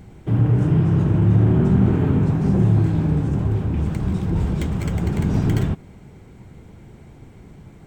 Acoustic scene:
bus